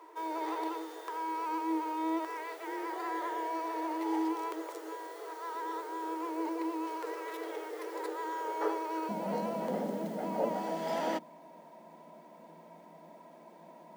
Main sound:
mosquito